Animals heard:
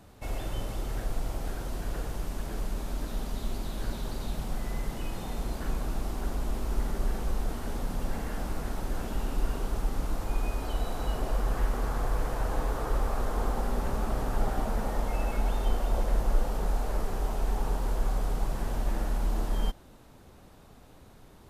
Hermit Thrush, Ovenbird, Red-winged Blackbird